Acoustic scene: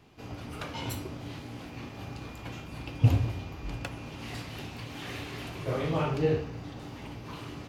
restaurant